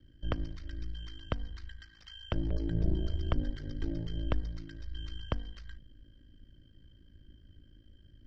church beats
beat, church